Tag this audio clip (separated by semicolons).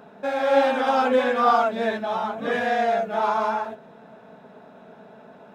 amazon; brasil; brazil; caiapo; chant; field-recording; indian; indio; kayapo; male-voices; music; native-indian; rainforest; ritual; tribal; tribe; tribo; voice; warrior